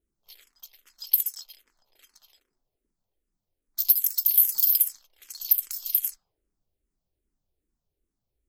Earring Anklet Payal Jhumka Jewellery
Some jewellery sounds